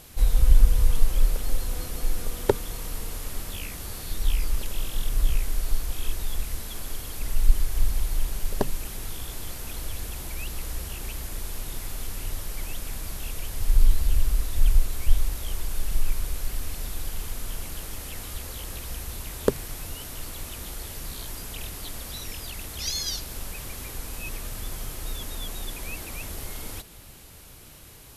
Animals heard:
Chinese Hwamei, Eurasian Skylark, Hawaii Amakihi